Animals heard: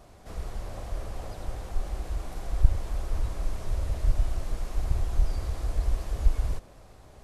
American Goldfinch, Red-winged Blackbird